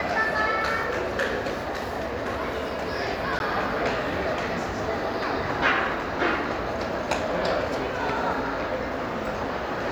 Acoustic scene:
crowded indoor